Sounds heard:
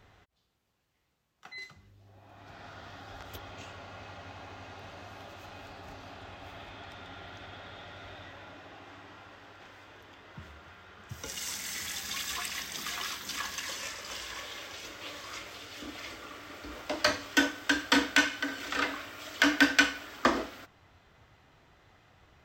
cutlery dishes, microwave, running water